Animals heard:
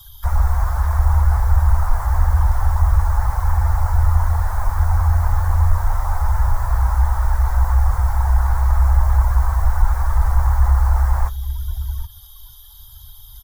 Cedar Waxwing